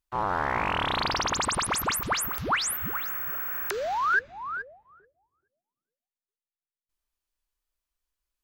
Trap Digital Shot 10 A million bubbles
Bubbly computer riser sound effect
trap, effect, sound-fx, sound